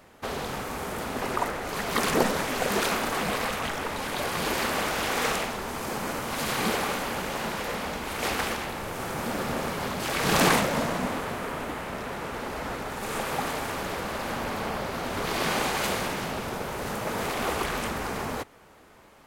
Beach Waves - Close Distance
I recorded these beach waves within a few inches from the water at a beach in Florida with my Tascam DR-05.
asmr, beach, close, seashore, shore, water, waves